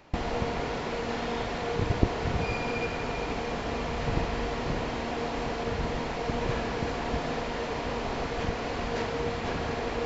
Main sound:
fan